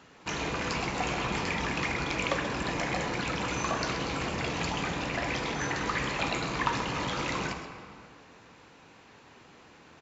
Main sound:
pump